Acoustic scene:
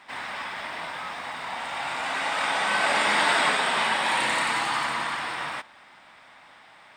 street